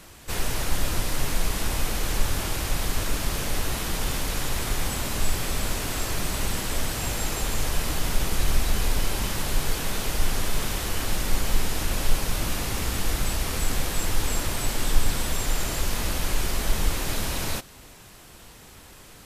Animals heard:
Golden-crowned Kinglet, Red-breasted Nuthatch